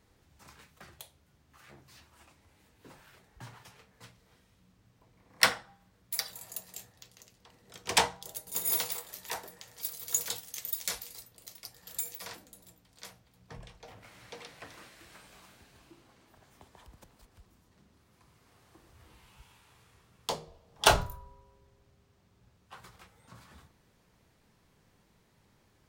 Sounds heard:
door open close, footsteps, keychain, light switch